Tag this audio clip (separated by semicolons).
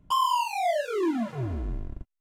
falling; game; movie; film; animation; fall; video